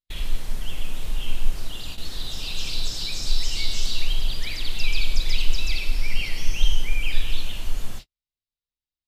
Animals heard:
Black-and-white Warbler, Black-throated Blue Warbler, Ovenbird, Red-eyed Vireo, Rose-breasted Grosbeak